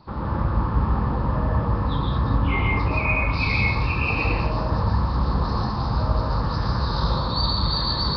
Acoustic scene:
park